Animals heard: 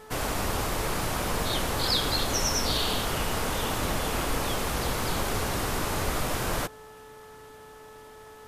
Fox Sparrow, Western Tanager